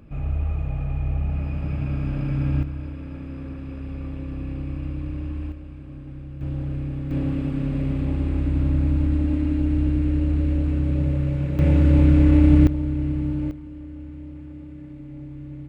Horror ambiance created using Kontakt Player